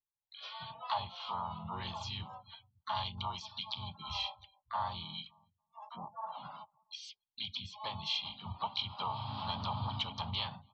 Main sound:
throat clearing